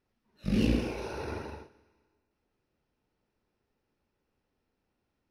This is an accidental result from playing with Pro Tools tonight. I think this is some kind of zombie or monster's roar? Or probably even lion's.